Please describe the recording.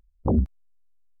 Future Garage (BASS) 06
Future Garage | Bass
Bass, Tech, Garage